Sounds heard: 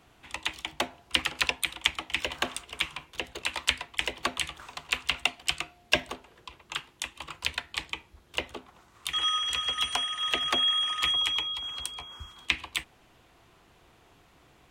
keyboard typing, phone ringing